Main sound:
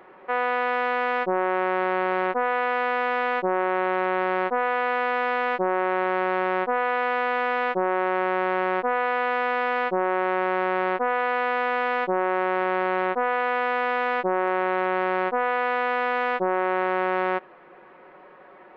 siren